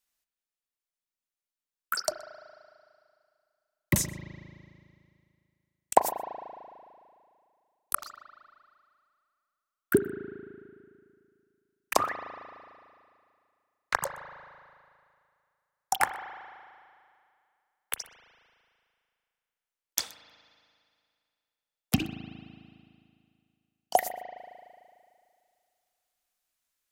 A collection of 32 sound effects for UI and generic menus in apps etc. All the sounds are recordings of me making sounds with my mouth into a microphone. The sounds are then afterwards Edited, Eq'ed, pitched and combined in various ways.